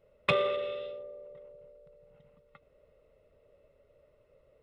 96kElectricKalimba - O3harmonic
Tones from a small electric kalimba (thumb-piano) played with healthy distortion through a miniature amplifier.